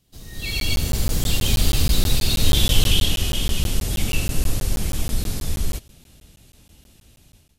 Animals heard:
Blackburnian Warbler, Eastern Wood pewee, Red-eyed Vireo, Veery, Wood Thrush